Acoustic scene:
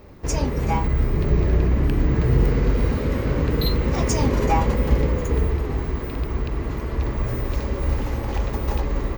bus